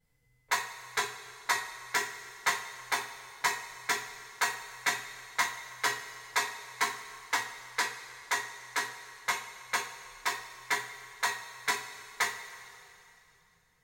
20060802.120.BPM.closet
sound of my metronome, at 120 BPM inside a closet full of clothing. This is a common metronome with plastic case, around 25 yrs old. For some reason it makes no noise at at all when you wind it up. Rode NT4 > MZ-N10 MD